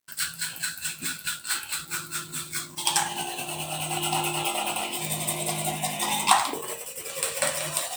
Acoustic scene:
restroom